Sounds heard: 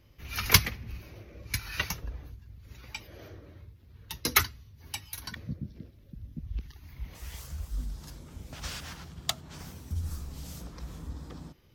light switch